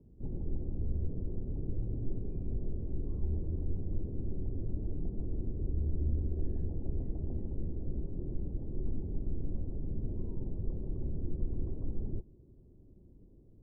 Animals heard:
Chestnut-sided Warbler, Eastern Wood pewee, Hermit Thrush, Indigo Bunting, Mourning Warbler, Red-eyed Vireo, Yellow-bellied Sapsucker